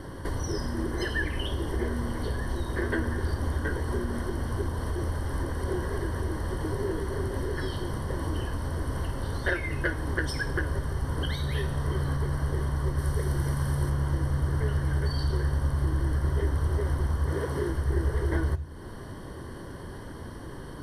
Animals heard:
Gray Catbird